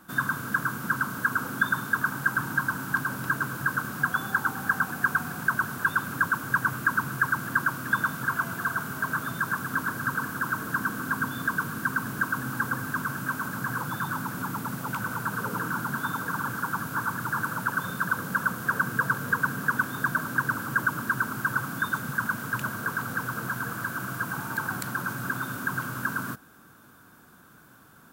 Summer dusk ambiance, with callings from Tawny Owl and Nightjar. Recorded in Pine forest near Aznalcazar (Sevilla province, Spain) using Sennheiser MKH 60 + MKH 30 into Shure FP24 preamp, Tascam DR-60D MkII recorder. Decoded to mid-side stereo with free Voxengo VST plugin